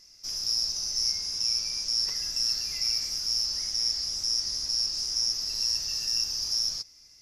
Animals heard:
Black-faced Antthrush, Cinereous Tinamou, Hauxwell's Thrush, Little Tinamou, Thrush-like Wren